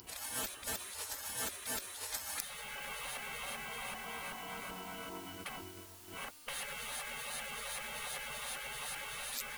Beautiful Bach Song on Guitar Played Backwards and Various Glitching, made entirely in Ableton 9. I've been recreating some classics using various instruments and warping them as well.